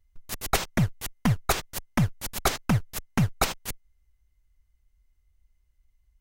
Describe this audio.
Beats recorded from the Atari ST